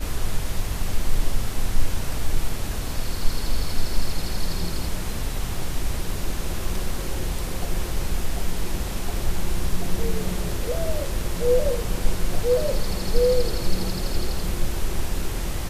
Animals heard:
Dark-eyed Junco, Mourning Dove